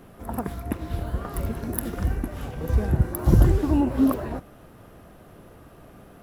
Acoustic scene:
park